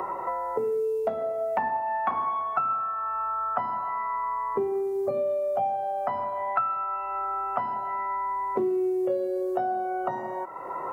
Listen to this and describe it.
Piano loops 005 octave up long loop 120 bpm
samples, simple